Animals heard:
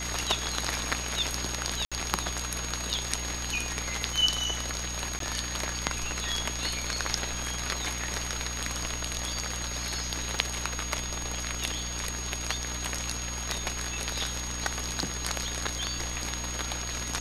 Apapane, Hawaii Amakihi, Iiwi